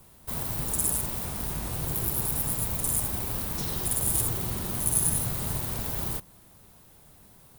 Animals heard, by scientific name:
Pseudochorthippus parallelus